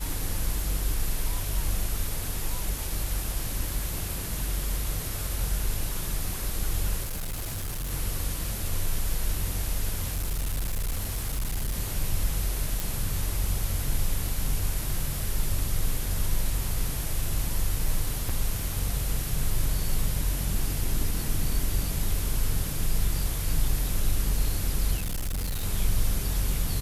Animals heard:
Eurasian Skylark